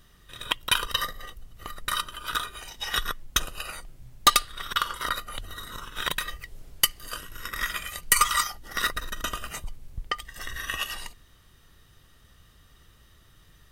knife on plate
A sort of metal-on-concrete grinding/scraping sound, made by running a knife over a ceramic plate.
grinding, knife, plate, scraping, screeching